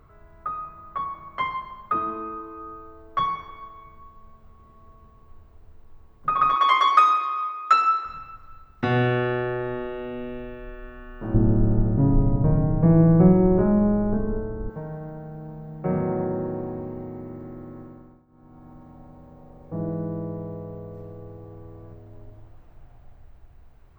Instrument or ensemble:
solo piano